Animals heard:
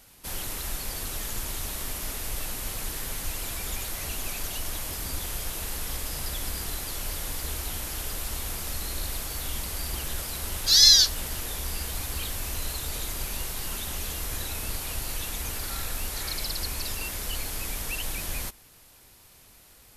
Hawaii Amakihi, Red-billed Leiothrix